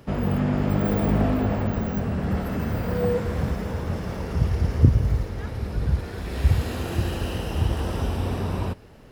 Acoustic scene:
street